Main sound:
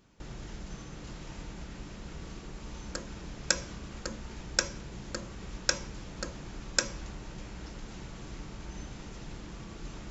valve